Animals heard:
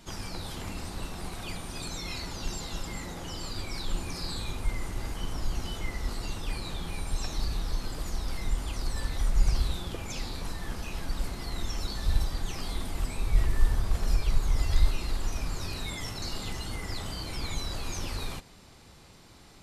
Rufous-collared Sparrow, Yellow-backed Oriole